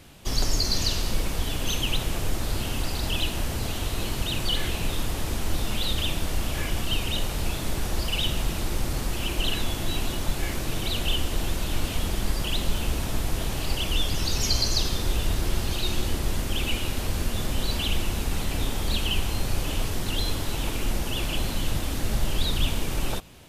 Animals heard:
Chestnut-sided Warbler, Hairy Woodpecker, Red-eyed Vireo, White-breasted Nuthatch